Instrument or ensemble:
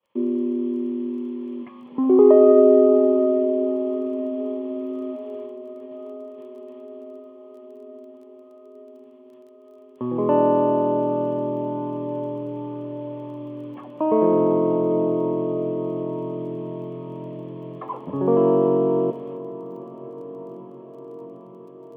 electric guitar